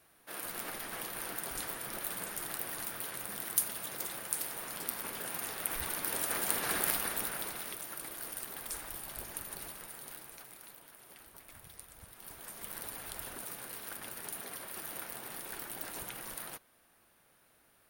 Raining outside, under a porch roof.
nature, outside